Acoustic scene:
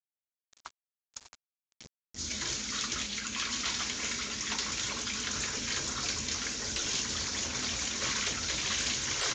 kitchen